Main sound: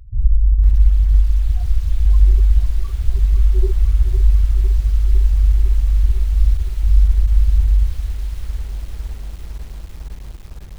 mosquito